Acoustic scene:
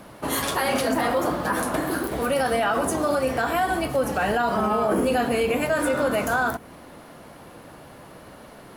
cafe